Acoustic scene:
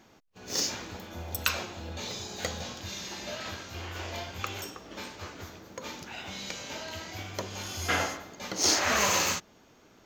restaurant